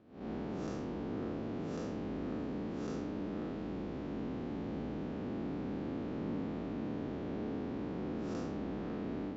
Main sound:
valve